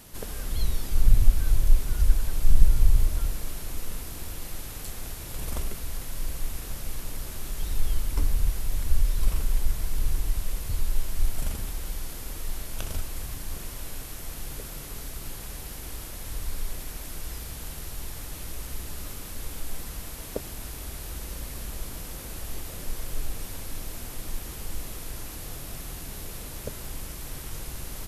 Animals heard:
Hawaii Amakihi